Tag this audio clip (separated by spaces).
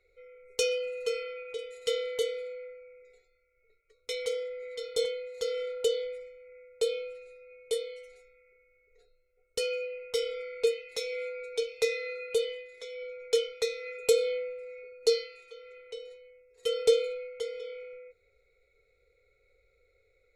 bell cow cowbell